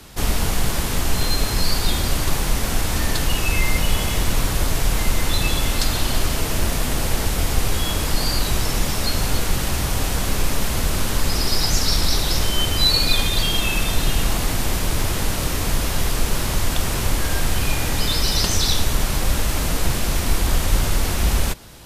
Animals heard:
Chestnut-sided Warbler, Hermit Thrush